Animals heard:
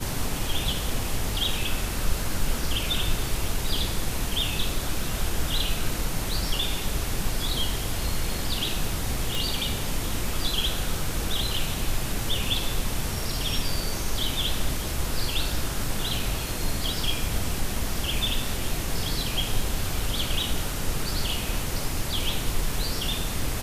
Black-throated Green Warbler, Red-eyed Vireo